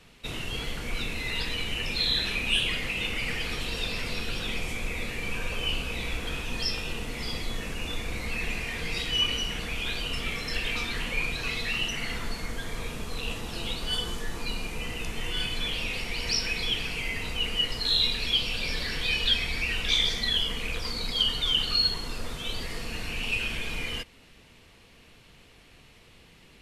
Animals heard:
Apapane, Hawaii Amakihi, Red-billed Leiothrix